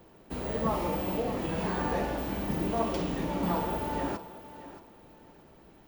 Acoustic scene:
cafe